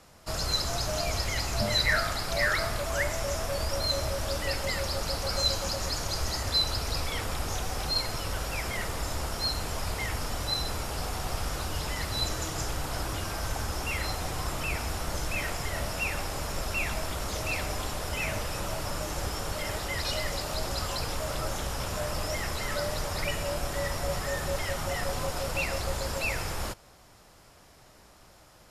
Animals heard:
Black-backed Puffback, Tawny-flanked Prinia